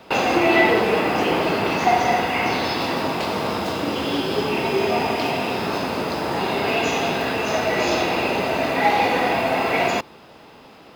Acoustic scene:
subway station